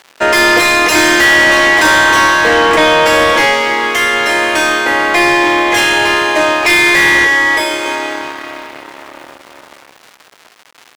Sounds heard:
harp, musical instrument, music